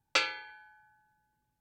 Chair-Folding Chair-Metal-Back Hit-07
The sound of a metal folding chair's back being flicked with a finger.
Impact, Hit, tink, bang